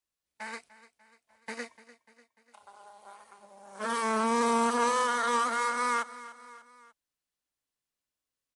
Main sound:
insect buzz